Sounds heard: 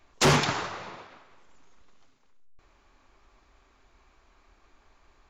gunshot and gunfire, explosion